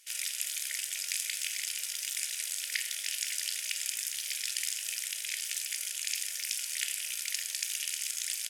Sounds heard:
trickle and dribble, sink (filling or washing), water tap and faucet, pour, liquid, domestic sounds and home sounds